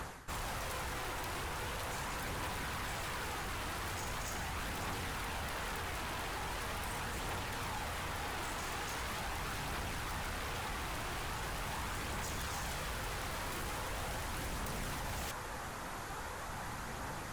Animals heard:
Black-capped Chickadee